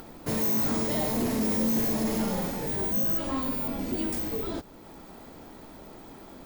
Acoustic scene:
cafe